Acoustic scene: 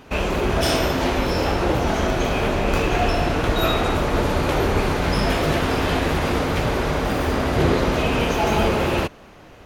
subway station